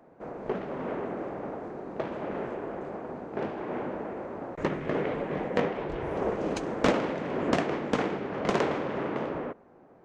Shanghai Fireworks
Fireworks recorded at ear-level from the 25th floor of a high-rise building during the week long barrage of the Chinese New Year Holiday. Shanghai, China
bang, barrage, celebration, China, Chinese, crack, explode, explosion, festival, fire, firework, fireworks, holiday, loud, new-year, rocket, Shanghai, sparks, Spring-Festival